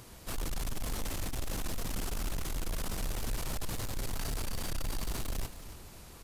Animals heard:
Black-throated Green Warbler